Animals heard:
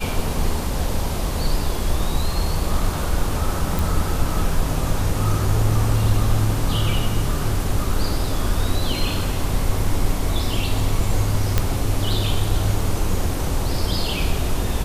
American Crow, Eastern Wood pewee, Red-eyed Vireo